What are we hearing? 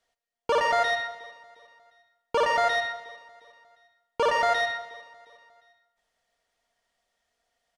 I make 8-bit games and thought I would contribute back to this site which has helped me in so many situations over the years.